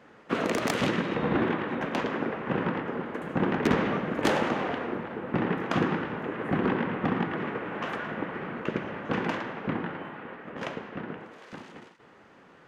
C.fieldechoes - New Year's Hell
The field recording of the New Year's Eve fireworks in a suburban area in Sibiu, Romania